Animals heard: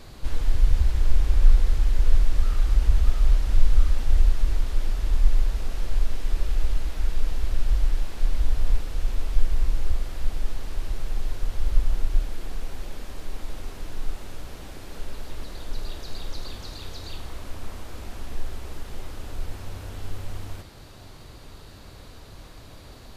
Ovenbird